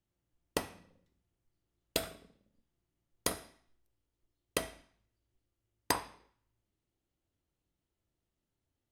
Pick Hitting Rock
A miner's pick hitting a rock wall.